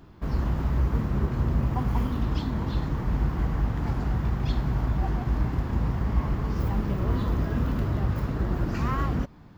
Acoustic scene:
park